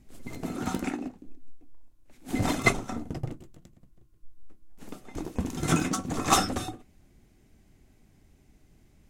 source sound used to excite other effects (resonators and the like)